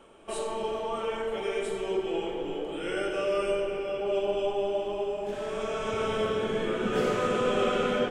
mass in croatian cathedral
I stumbled upon a very crowded mass in a large Gothic cathedral in Zagreb, Croatia. The leader is heard through church's sound system, the crowd is chanting live. Even if you are not Catholic it is overwhelming.
church, acoustic, field-recording, religion, prayer, mass, massive, cathedral